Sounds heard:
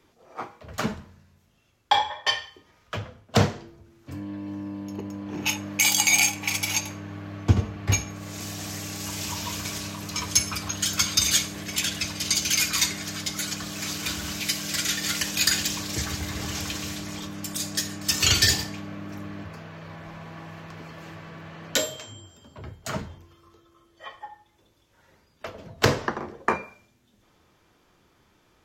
cutlery dishes, microwave, running water